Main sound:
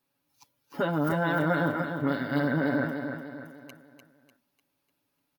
laughter